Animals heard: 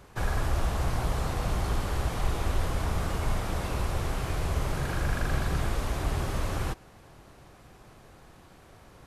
unidentified bird